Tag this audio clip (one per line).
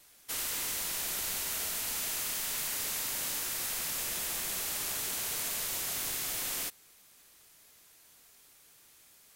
noise
sample
audacity